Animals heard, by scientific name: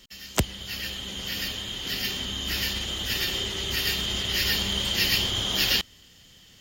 Pterophylla camellifolia